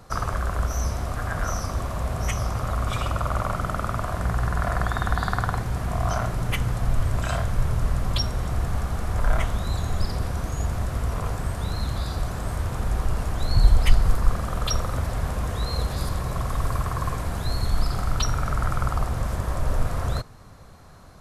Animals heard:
Common Grackle, Eastern Phoebe, European Starling, Red-winged Blackbird